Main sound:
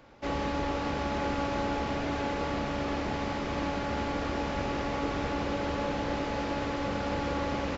fan